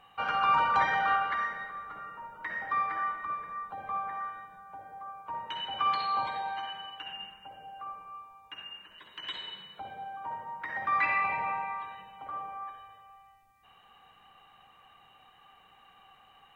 A bit eerie and mysterious sounding suspenseful piano improvisation.